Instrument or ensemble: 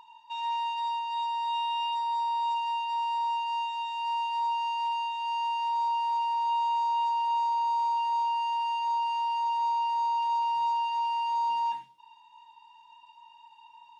baroque alto recorder